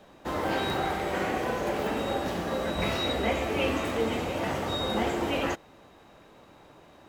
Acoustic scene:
subway station